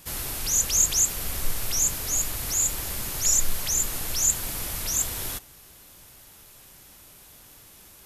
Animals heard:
White-crowned Sparrow